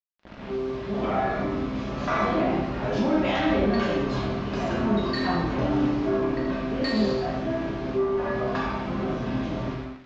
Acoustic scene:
crowded indoor